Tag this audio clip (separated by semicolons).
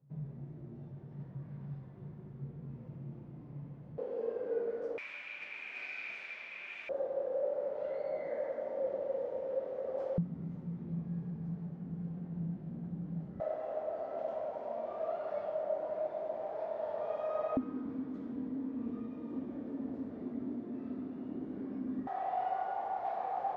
ambience; field-recording; mall; murmur; public